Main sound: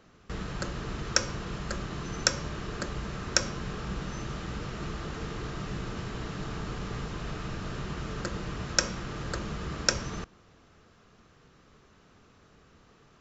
valve